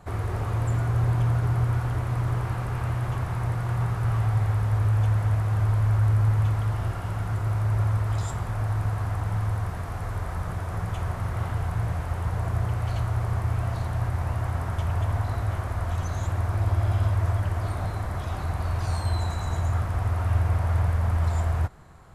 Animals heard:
Common Grackle